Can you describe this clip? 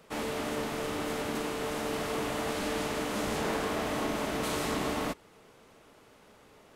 Field recording from Whirlpool factory in Wroclaw Poland. Big machines and soundscapes
Wroc, field, aw, Factory, Wroclaw, machines, Poland